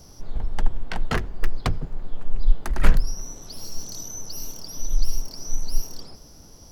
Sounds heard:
bird, wild animals, animal